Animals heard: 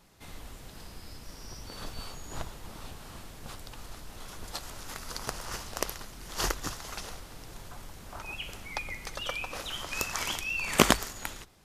Black-throated Green Warbler, Rose-breasted Grosbeak